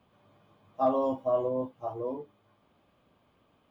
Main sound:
sniff